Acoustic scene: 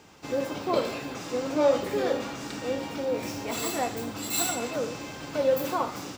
restaurant